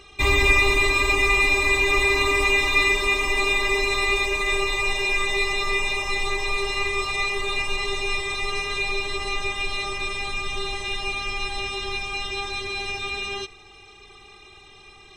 ambience 04 white
Sound 4/4, the highest note - thus white, of my epic ambience pack.
Created in Audacity by recording 4 strings of a violine, slowing down tempo, boosting bass frequencies with an equalizer and finally paulstretch. Silence has been truncated and endings are faded.
atmosphere, deaf, suspense, numb, ambience, thrill, ambiance, atmos, space, ambient, dramatic, speechless, tension, drone, soundscape